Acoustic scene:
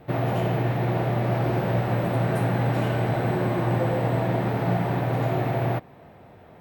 elevator